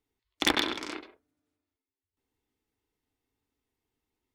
Rolling dices.
{"fr":"Dés 1","desc":"Lancer de dés.","tags":"de des lancer jouer jeu"}